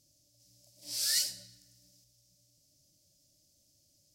Sci-Fi Door
A sci-fi-sounding door effect.
door, door-open, sound-design, sci-fi